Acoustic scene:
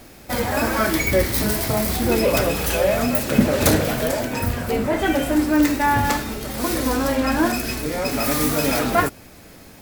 crowded indoor